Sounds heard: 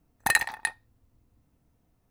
chink and clink, glass